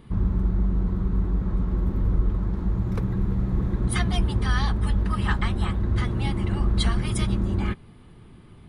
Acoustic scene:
car